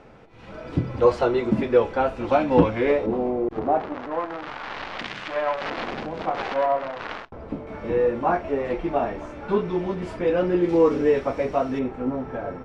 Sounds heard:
speech, human voice